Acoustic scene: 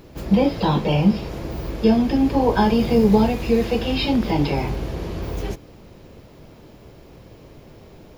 bus